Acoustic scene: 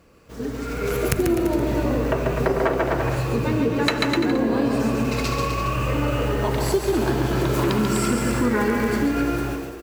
restaurant